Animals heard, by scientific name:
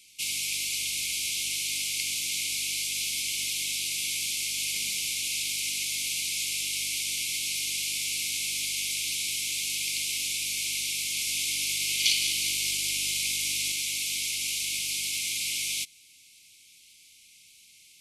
Pholidoptera stankoi